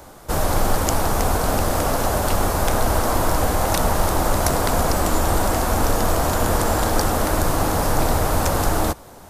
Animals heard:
Blackburnian Warbler